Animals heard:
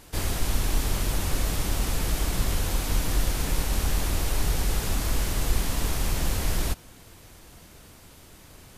Black-throated Green Warbler